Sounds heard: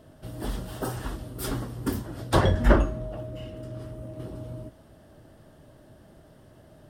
bell ringing, footsteps